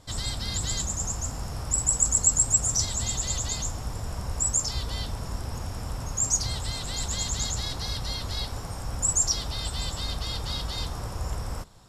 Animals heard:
Black-capped Chickadee